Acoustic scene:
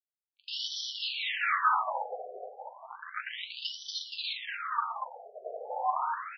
crowded indoor